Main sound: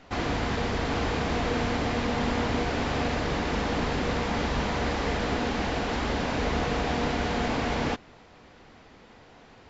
fan